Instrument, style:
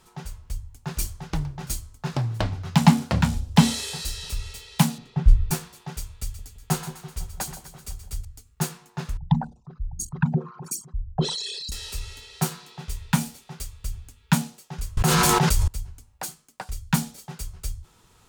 drum kit, middleeastern